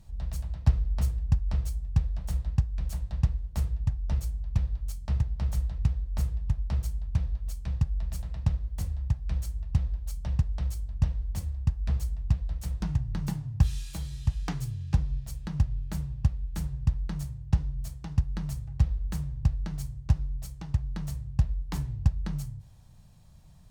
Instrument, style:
drum kit, jazz